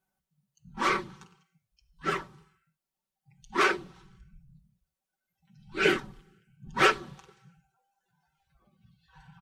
Diferent rodes whooshing the air
swoosh, swosh, whoosh